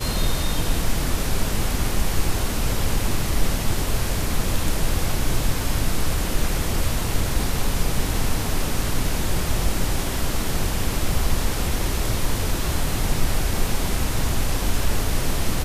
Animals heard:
Hermit Thrush